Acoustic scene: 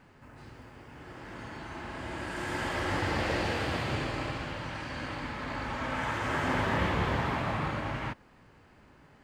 street